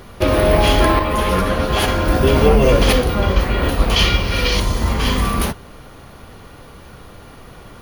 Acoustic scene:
crowded indoor